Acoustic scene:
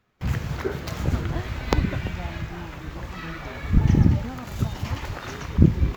park